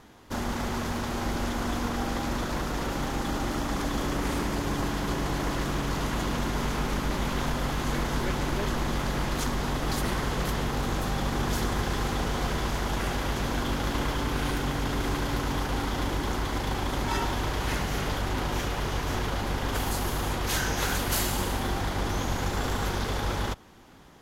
19092014 świebodzin parking tir
Fieldrecording made during field pilot reseach (Moving modernization
project conducted in the Department of Ethnology and Cultural
Anthropology at Adam Mickiewicz University in Poznan by Agata Stanisz and Waldemar Kuligowski). Sound of parking truck in Świebodzin parking site (on the crossroads DK92 and S3).
engine, fieldrecording, lubusz, noise, parking, poland, swiebodzin, tir, truck